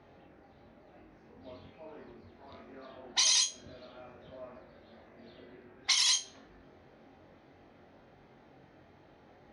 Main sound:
bird chirp